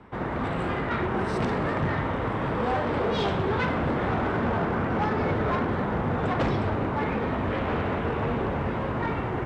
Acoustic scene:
residential area